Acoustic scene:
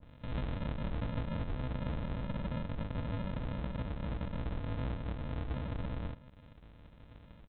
subway station